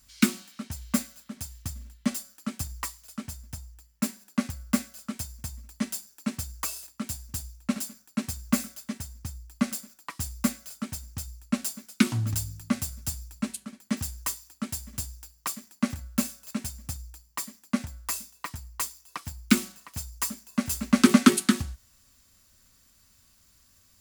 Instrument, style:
drum kit, middleeastern